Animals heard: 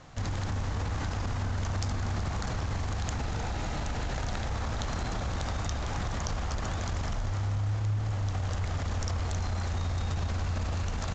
Black-capped Chickadee